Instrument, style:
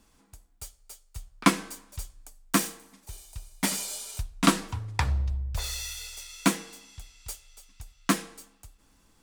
drum kit, blues